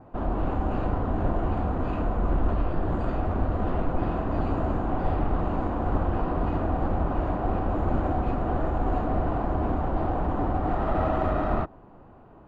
EV-TRAIN-MOVING-SOUNDS
I recorded these sounds during travelling on the Metro Line 2 in Budapest, from station Örs Vezér Tere to station Blaha Lujza tér. I started recording sounds when the train was slowing down to the second station, Pillangó utca, and the recording is ended when the train was arrived to the station 'Blaha'. Going into the deep at 1:40, the train is going very slowly into the tunnel. At 2:16 There is another train which is going fastly on the backward railway in the tunnel. It has great echo sounds. The sound is an ideal looping sound for slow-moving, I think. At 2:48 the train was accelerating a bit and you can hear cleanly the looping motor sound. at 3:23 the train stopped in the tunnel for 20 seconds, then arrived to station Stadionok. At 4:33 it is moving to the next station, Keleti Pályaudvar. I like hearing at 4:47 and 4:55 at any time when it is going onto the rail-crossings. The station Keleti Pályaudvar is much deeper then the station Stadionok.